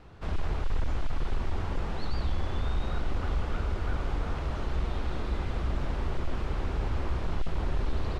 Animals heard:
Eastern Wood pewee, Pine Warbler